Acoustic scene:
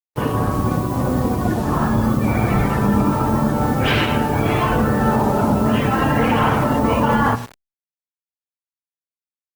crowded indoor